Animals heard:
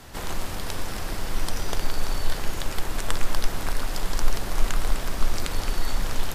Black-throated Green Warbler